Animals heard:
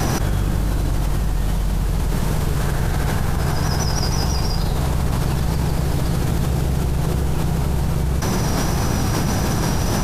Red-eyed Vireo, Yellow-rumped Warbler